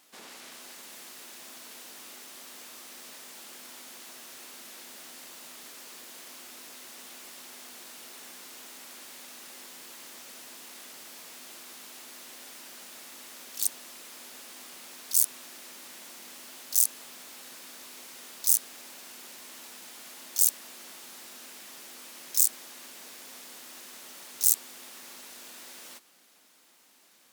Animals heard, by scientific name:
Chorthippus brunneus